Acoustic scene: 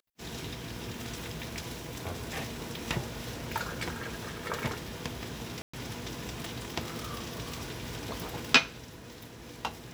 kitchen